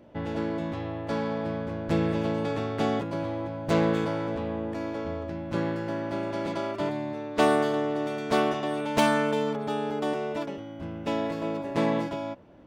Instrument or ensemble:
acoustic guitar